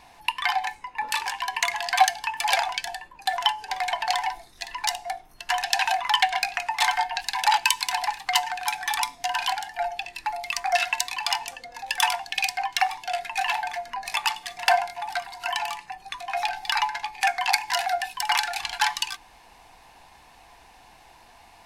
Bamboo Chimes, A
Audio of a set of bamboo chimes in a gift shop at the Jacksonville Zoo in Florida. I have removed a large amount of noise. The recorder was about 15cm away from the chimes.
An example of how you might credit is by putting this in the description/credits:
The sound was recorded using a "H1 Zoom recorder" on 22nd August 2017.
bamboo, chime, chimes, wood, wooden